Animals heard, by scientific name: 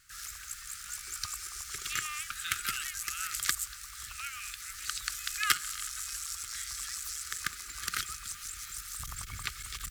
Poecilimon affinis